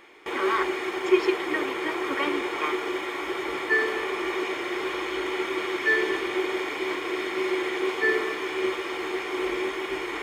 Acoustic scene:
car